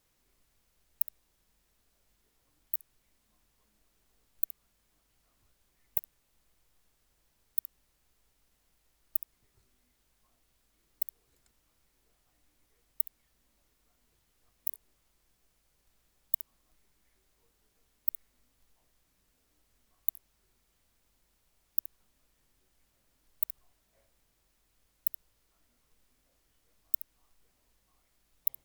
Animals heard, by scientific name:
Leptophyes laticauda